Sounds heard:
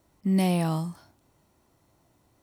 female speech and woman speaking, speech, human voice